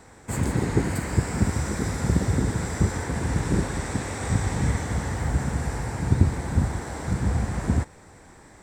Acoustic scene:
street